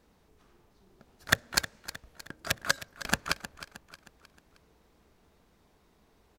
The sound we recorded belongs to a rubberstamp while marking a paper. Was recorded closely with an Edirol R-09 HR portable recorder, in the desk of the upf poblenou library.